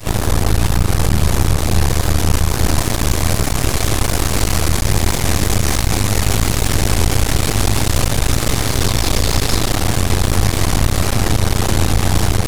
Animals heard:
Ovenbird, unidentified bird